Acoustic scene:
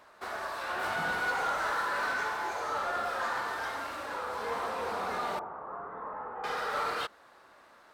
crowded indoor